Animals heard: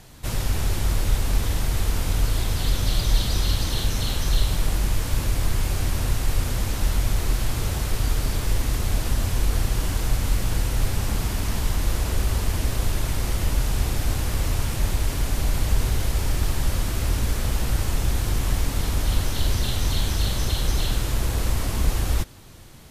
Ovenbird